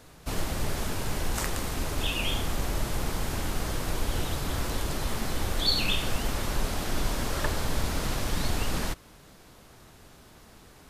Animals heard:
Ovenbird, Red-eyed Vireo